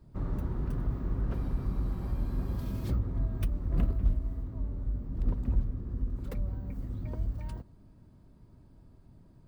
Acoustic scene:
car